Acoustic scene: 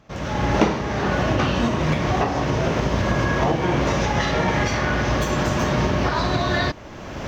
crowded indoor